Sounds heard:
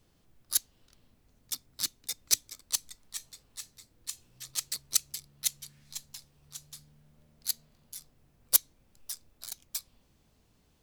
scissors, domestic sounds and home sounds